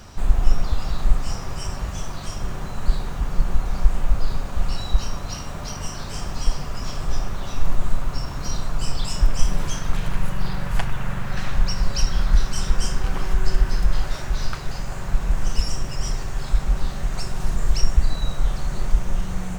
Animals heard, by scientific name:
Amphipsalta zelandica